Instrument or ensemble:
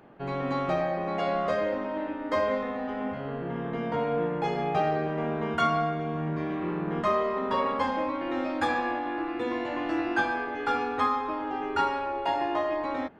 solo piano